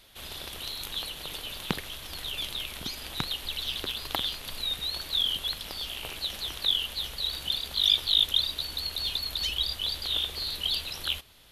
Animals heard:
Eurasian Skylark